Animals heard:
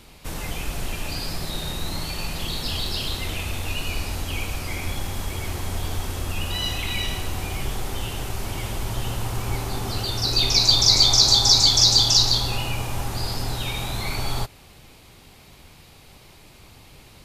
American Robin, Blue Jay, Eastern Wood pewee, Mourning Warbler, Ovenbird, Rose-breasted Grosbeak, White-throated Sparrow